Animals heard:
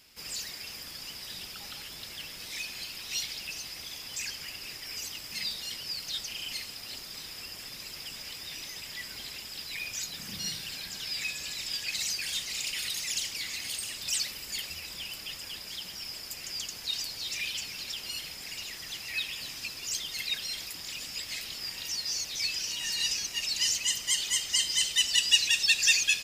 Hamerkop